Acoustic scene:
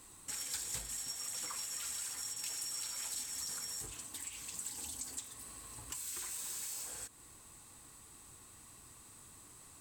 kitchen